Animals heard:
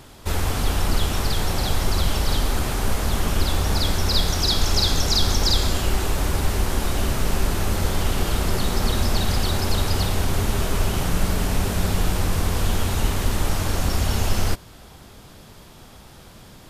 Ovenbird